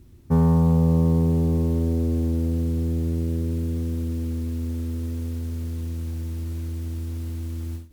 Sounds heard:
guitar, plucked string instrument, musical instrument, music